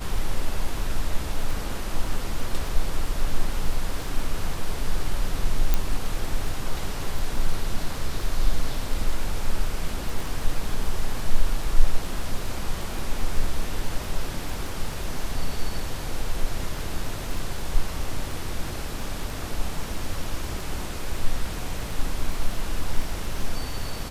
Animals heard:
Black-capped Chickadee, Ovenbird